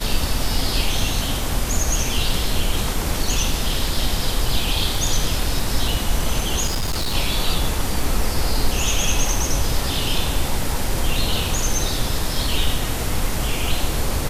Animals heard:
Black-capped Chickadee, Black-throated Blue Warbler, Red-eyed Vireo